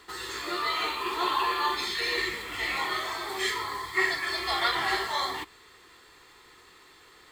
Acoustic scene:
crowded indoor